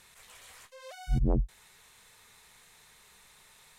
Schlafstarre 1 Schlafstarre 1
own, Sleep, paralysis, sounds, my